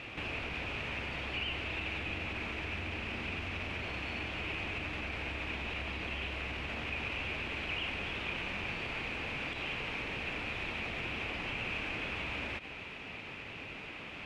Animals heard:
Black-throated Green Warbler, Red-eyed Vireo